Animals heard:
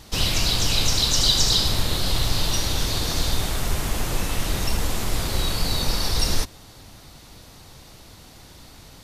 Black-throated Blue Warbler, Black-throated Green Warbler, Eastern Chipmunk, Ovenbird, Red-eyed Vireo